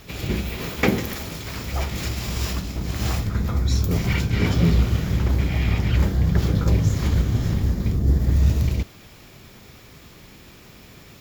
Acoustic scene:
elevator